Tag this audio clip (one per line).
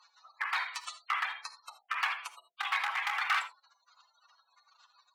groovy
loops
percs
beat
hoover
130-bpm
improvised
percussion
industrial
garbage
bottle
container
breakbeat
break
hard
perc
music
food
drum-loop
loop
drums
metal
dance
drum
cleaner
funky